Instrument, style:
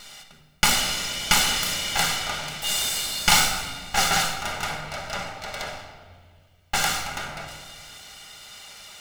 drum kit, rock